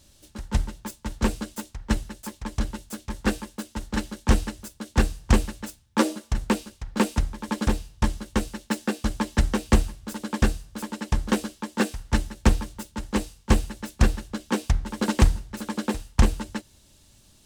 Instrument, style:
drum kit, jazz